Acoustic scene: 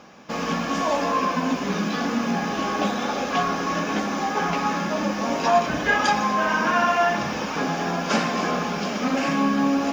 cafe